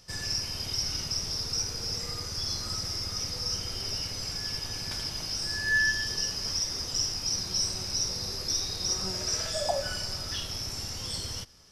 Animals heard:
Black-throated Antbird, Olive Oropendola, Piratic Flycatcher, Undulated Tinamou, White-winged Becard